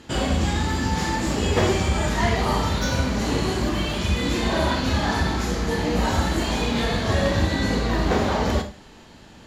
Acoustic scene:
cafe